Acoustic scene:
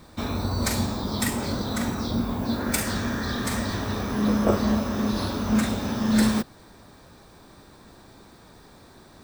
park